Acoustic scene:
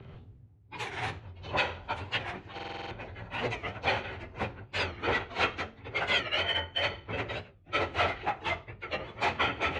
kitchen